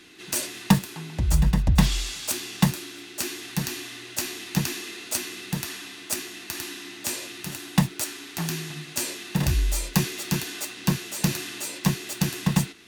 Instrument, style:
drum kit, jazz